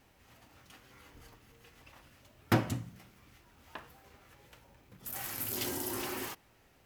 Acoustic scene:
kitchen